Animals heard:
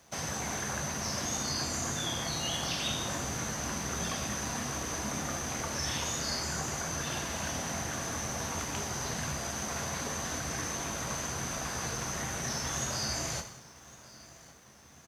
Orange-billed Nightingale-Thrush, Rufous-breasted Wren